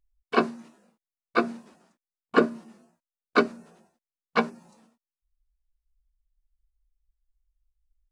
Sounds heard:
clock, mechanisms